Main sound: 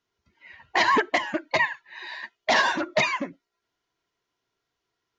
cough